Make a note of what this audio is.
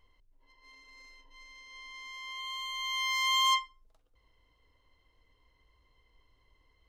Violin - C6 - bad-dynamics
Part of the Good-sounds dataset of monophonic instrumental sounds.
instrument::violin
note::C
octave::6
midi note::72
good-sounds-id::3780
Intentionally played as an example of bad-dynamics
C6, good-sounds, multisample, neumann-U87, single-note, violin